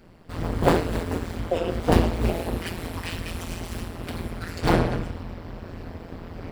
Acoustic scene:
elevator